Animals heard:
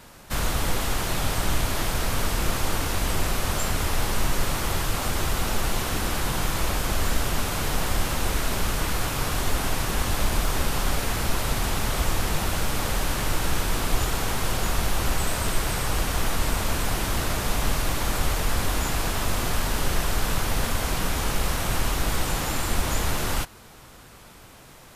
Golden-crowned Kinglet